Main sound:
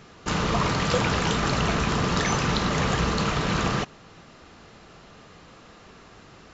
pump